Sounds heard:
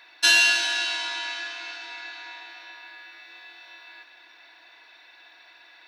hi-hat, cymbal, percussion, musical instrument, music